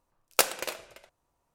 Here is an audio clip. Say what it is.
Sound of a computer speaker falling on the floor